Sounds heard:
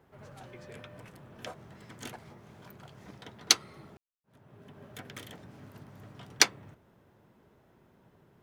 motor vehicle (road), vehicle